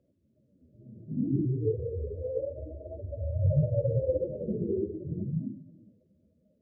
underwater wailing
fi, hydrophone, sci, sea, sink, underwater, wailing, washbasin, washbowl, water